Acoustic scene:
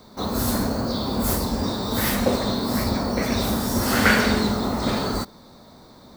residential area